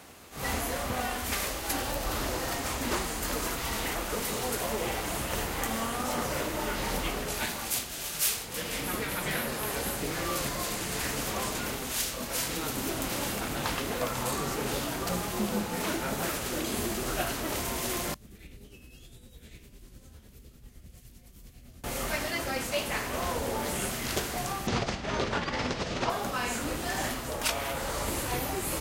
0126 Market souvenirs
Music and people talking, English and Korean, in the background. Shop for souvenirs
20120121
music, field-recording, shop, korea, seoul